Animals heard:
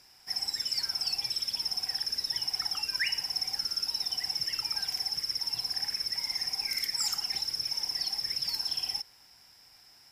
Slate-colored Boubou